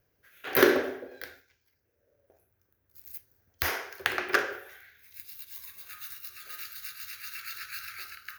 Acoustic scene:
restroom